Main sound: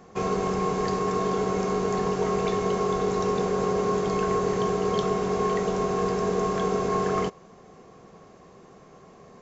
pump